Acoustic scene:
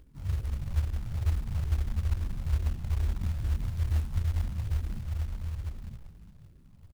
car